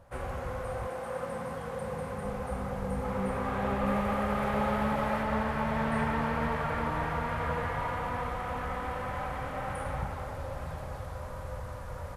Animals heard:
unidentified bird